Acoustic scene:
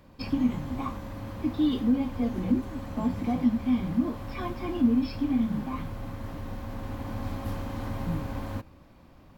bus